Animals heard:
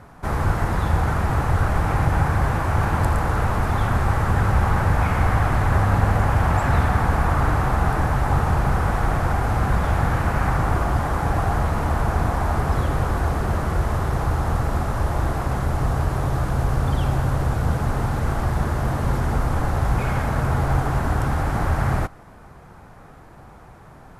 Northern Flicker, Red-bellied Woodpecker